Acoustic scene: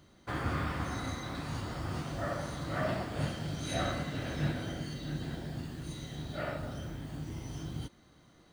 street